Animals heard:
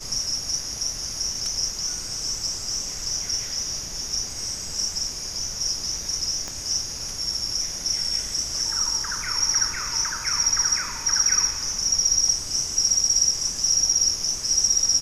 Buff-breasted Wren, Hauxwell's Thrush, Thrush-like Wren, White-throated Toucan